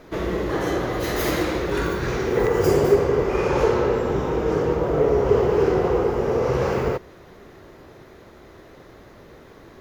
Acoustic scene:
restaurant